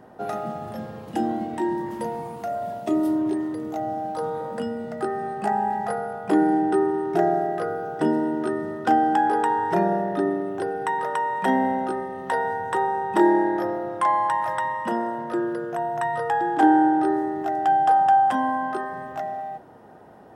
Tokyo - Music Box
Reasonably close up recording of a music box in a shopping mall. Way less room noise in the second half. Recorded in May 2008 using a Zoom H4. Unprocessed apart from a low frequency cut.
box, field-recording, h4, japan, music, tokyo, zoom